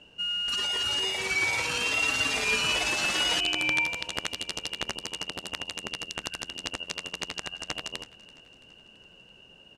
pulsar synthesis 05
Sample generated with pulsar synthesis. A noisy burst which fades out into crackles and then repeats somewhat rhythmically with varying amounts of tonal drone.